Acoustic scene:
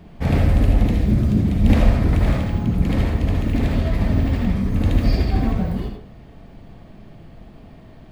bus